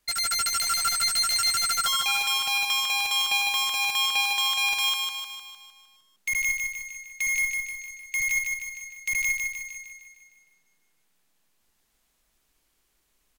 Attempt to recreate from scratch several sounds of the Dragon Ball scouter (rastreador).
00.00- Pressing scouter Button (They also appear throughout the entire audio)
00.02- Scouter starting up
00.08- Setting the Scouter before scaning someone
00.13- First Scan
00.30- Second Scan
00.39- Third Scan
00.52- Scouter locating the origing of a Power source
00.58- The Scouter notify the user about an approaching power that it has just detected
01.01- Fourth scan + overdrive because of too much power level + it explodes